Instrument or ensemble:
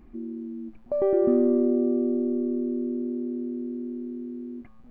electric guitar